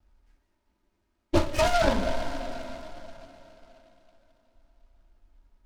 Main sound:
sneeze